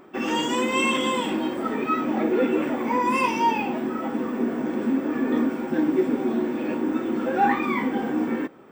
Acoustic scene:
park